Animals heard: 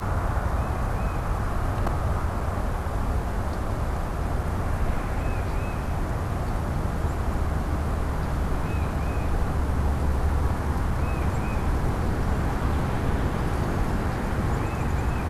Tufted Titmouse